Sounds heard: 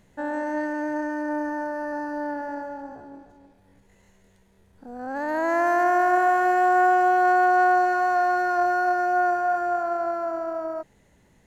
human voice